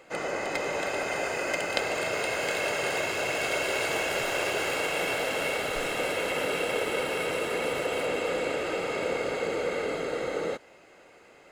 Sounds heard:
water tap and faucet, domestic sounds and home sounds